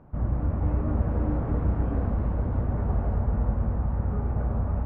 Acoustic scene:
bus